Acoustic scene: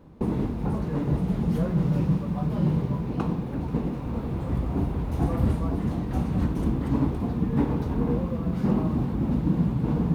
subway